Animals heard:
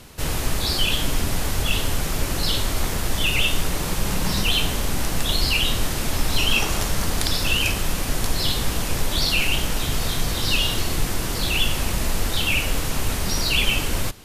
Ovenbird, Red-eyed Vireo